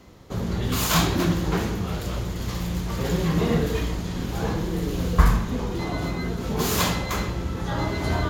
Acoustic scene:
restaurant